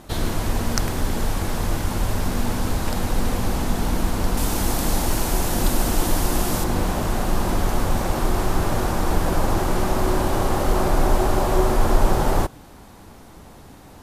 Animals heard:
Ovenbird